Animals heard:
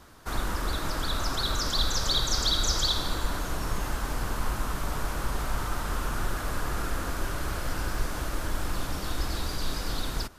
Brown Creeper, Ovenbird